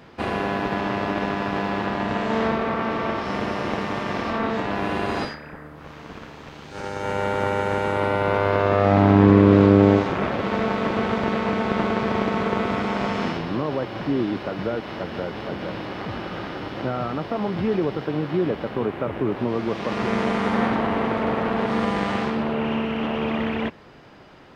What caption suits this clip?
radio fuzz6
Another static radio fuzz.